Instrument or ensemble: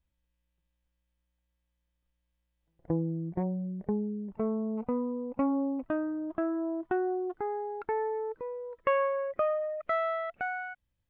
electric guitar